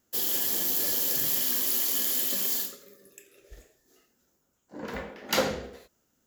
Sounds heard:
door open close, running water, toilet flushing